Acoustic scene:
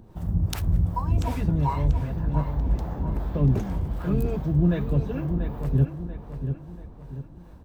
car